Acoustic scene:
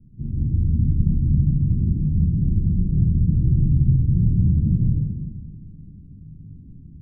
elevator